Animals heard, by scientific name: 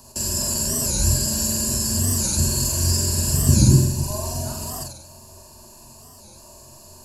Thopha saccata